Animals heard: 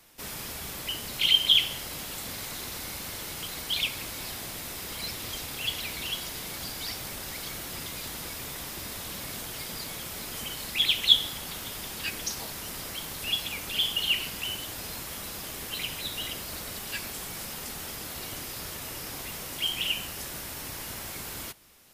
Common Bulbul